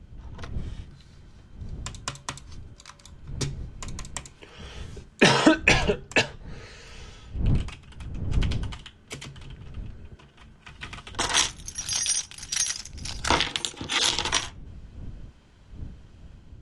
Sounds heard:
keyboard typing, keychain